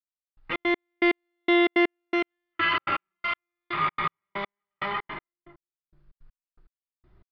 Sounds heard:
bowed string instrument, musical instrument, music